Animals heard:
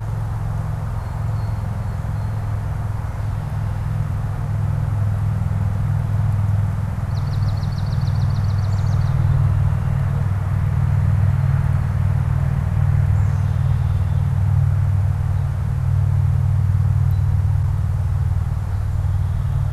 Swamp Sparrow